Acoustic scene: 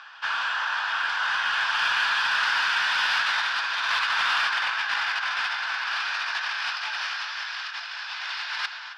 residential area